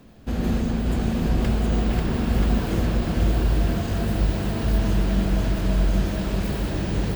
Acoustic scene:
bus